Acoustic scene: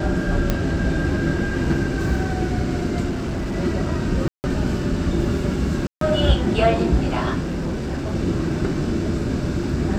subway